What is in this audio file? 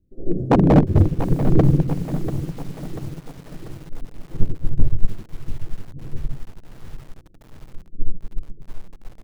Sea-waves splash gully-090714
Recording of waves in gully. Tascam DR-100
coast, shore, field-recording, monster, sea, gully, gargle, waves